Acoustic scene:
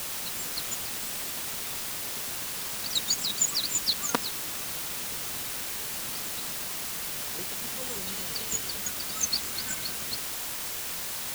park